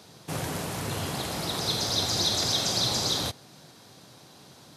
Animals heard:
Ovenbird